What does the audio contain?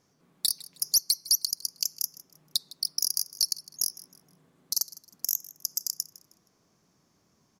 Bird Chirps
Many types of bird chirping, created by a wooden toy bird call recorded in studio.